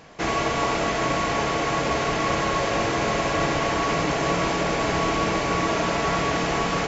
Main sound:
fan